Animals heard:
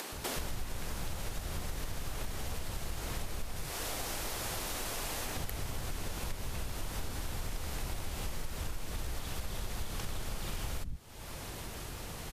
Ovenbird